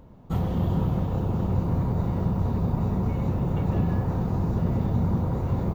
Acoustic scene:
bus